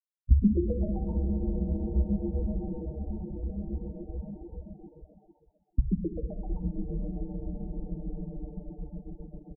Thumps, Clangs and Booms - in space!
A series of different thumps, clangs and booms with a huge reverb. These are good for big, spacial scenes, contrasty cuts, dark themes, horror / suspense.
Live recording processed in Logic.
This is because it has been used (in its entirety!) on the ending of the song "Aliena" by a Italian band called Bioscrape. While that is totally cool and I'm kinda honored, I didn't have in mind that this would render all use of any part of the sound effect in all future and - I guess - all previous audiovisual productions illegal, both by myself and everyone else.
I guess that's the price you pay for giving things away for free.
so let's see. If it doesn't work, I will upload a modified version of this sound that hopefully will trick Content ID.
big, boom, clang, compact, concrete, creepy, dark, dense, echo, enormous, evil, gigantic, hollow, huge, impact, long, metal, metallic, open, space, struck, thick, thump, unearthly